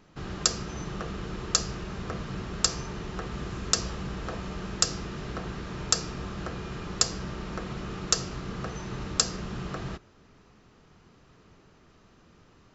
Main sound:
valve